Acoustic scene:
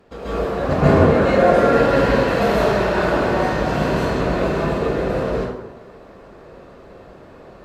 crowded indoor